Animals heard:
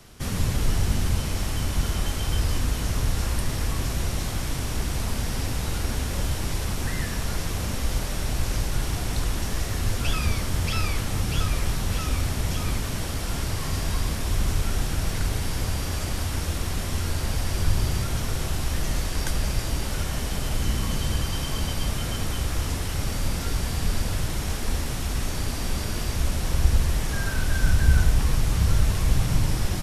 Brown Jay, Long-tailed Manakin